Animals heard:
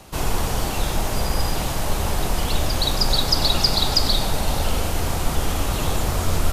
Black-throated Green Warbler, Ovenbird, Red-eyed Vireo